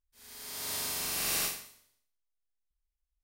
Electronic musquitos E3
This sample is part of the "K5005 multisample 18 Electronic mosquitoes"
sample pack. It is a multisample to import into your favorite sampler.
It is an experimental noisy sound of artificial mosquitoes. In the
sample pack there are 16 samples evenly spread across 5 octaves (C1
till C6). The note in the sample name (C, E or G#) does not indicate
the pitch of the sound. The sound was created with the K5005 ensemble
from the user library of Reaktor. After that normalizing and fades were applied within Cubase SX.
multisample, noise, mosquitoes, reaktor